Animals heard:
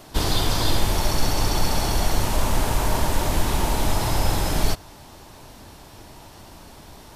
Black-throated Green Warbler, Dark-eyed Junco, Ovenbird